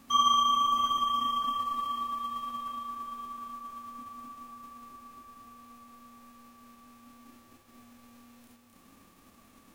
Meditation bell, sped up, with two hits.
bell, double, pitch-shift